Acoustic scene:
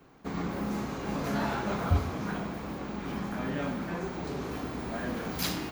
cafe